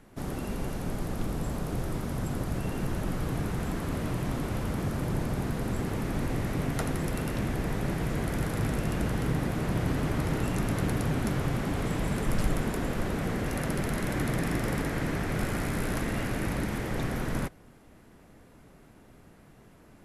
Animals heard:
Tufted Titmouse